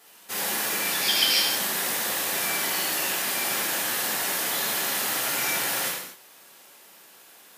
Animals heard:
Rattling Cisticola, Sulphur-breasted Bushshrike